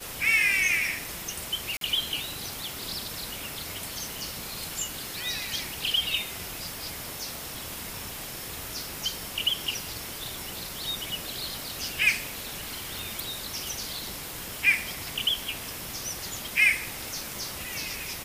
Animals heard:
Common Bulbul, White-bellied Go-away-bird